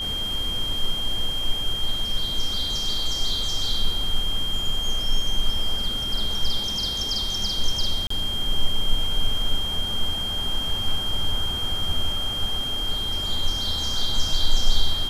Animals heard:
Brown Creeper, Ovenbird